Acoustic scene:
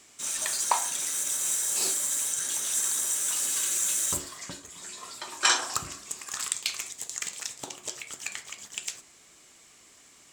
restroom